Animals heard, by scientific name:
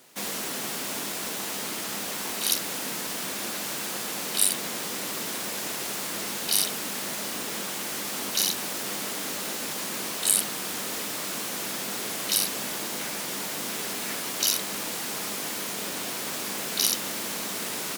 Chorthippus brunneus